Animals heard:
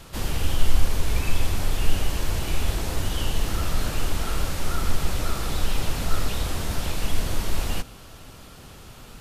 American Crow, American Robin, Red-eyed Vireo